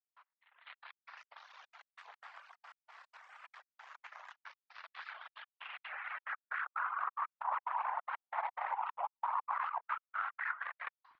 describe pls
This is a so called "whoosh-effect" which is often used in electronic music. Originally it´s a 6-bars sample at 130
It´s a sample from my sample pack "whoosh sfx", most of these samples are made with synthesizers, others are sounds i recorded.
fx, woosh, swash, electronic, music, synthesizer, whoosh, sfx, swoosh, swosh, swish